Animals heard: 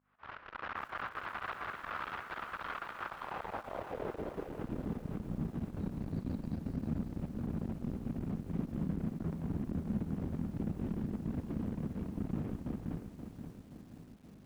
Black-throated Blue Warbler, Ovenbird